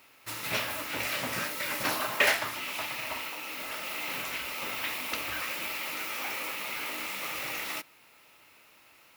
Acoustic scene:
restroom